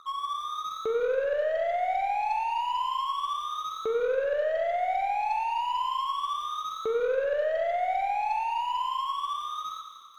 BELLEUDY Cosima 2020 2021 Alarm
This sound is a synthetic sound created with a sinusoidal tone.
I generated one 3 secondes sinusoidal sound which I copied pasted 4 times, modulated the all sound and add some reverb effect.
siren, alarm, ring-tone, alert, synthetic